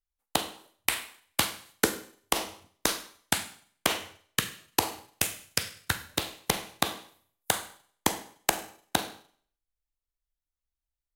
A few hand claps that I captured using zoom h5
*this one was procesed a bit to make them sound a bit bigger
Clap, Drums, field, Hand, recording, room, Zoom